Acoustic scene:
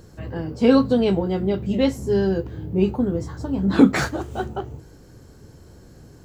cafe